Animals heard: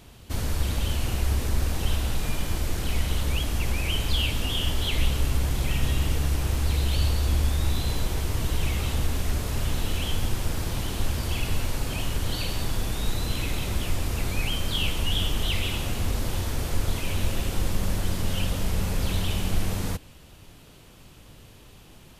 Eastern Wood pewee, Red-eyed Vireo, Scarlet Tanager, Wood Thrush